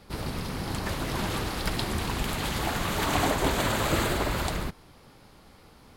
Mediterranean sea recorded on a flat rock shore (Jávea, May, midnight, calm weather). There are distant waves and the water streaming through a small canal in the rocks. We can hear the streaming water flowing very close.
Binaural recording (head-worn Soundman OKM II Studio Klassik + A3, zoom h4n recorder)